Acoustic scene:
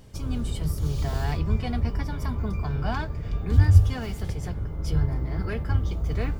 car